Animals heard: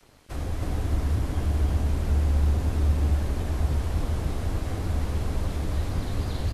Ovenbird